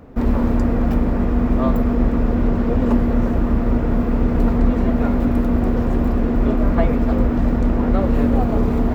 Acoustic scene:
bus